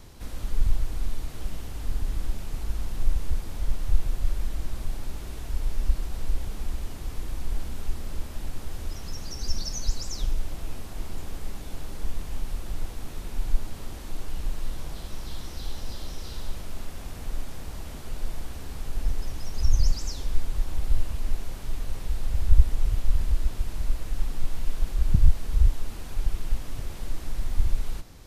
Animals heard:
Chestnut-sided Warbler, Ovenbird